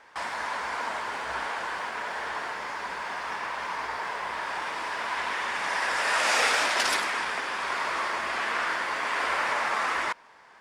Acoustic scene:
street